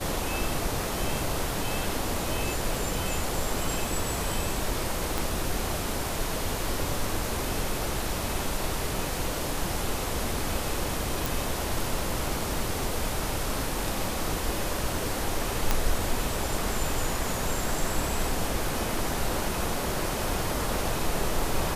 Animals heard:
Golden-crowned Kinglet, Red-breasted Nuthatch